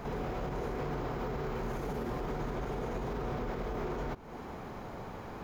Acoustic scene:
elevator